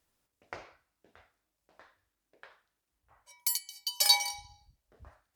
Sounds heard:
cutlery dishes